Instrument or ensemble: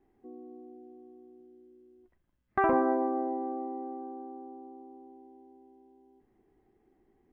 electric guitar